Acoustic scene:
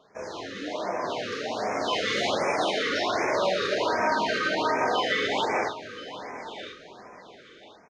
subway station